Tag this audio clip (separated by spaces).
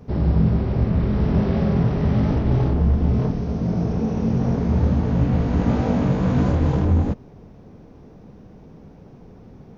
spaceship laser digital